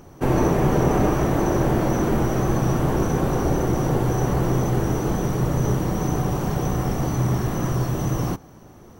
Helicopter outside on the balcony recorded with laptop and USB microphone in the bedroom.
bedroom, noises, foley